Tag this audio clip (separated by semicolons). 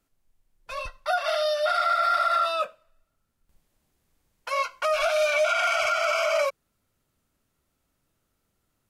chicken; crowing; farm; rooster; rural; wake